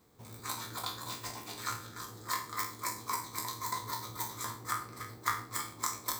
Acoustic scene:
restroom